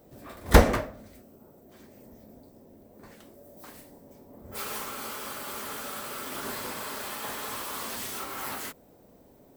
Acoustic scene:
kitchen